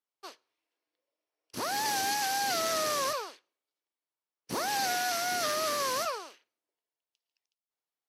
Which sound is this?
Hempstead Ata Hemel st24le straight die grinder grinding wood four times.